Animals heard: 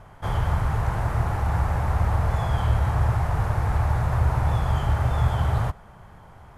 Blue Jay